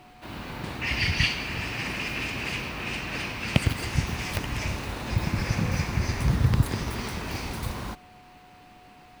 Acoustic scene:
park